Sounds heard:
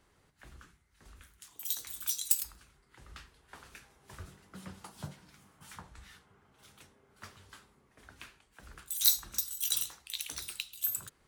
footsteps, keychain